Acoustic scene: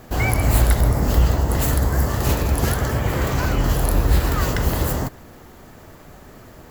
residential area